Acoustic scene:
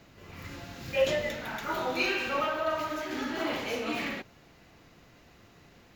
elevator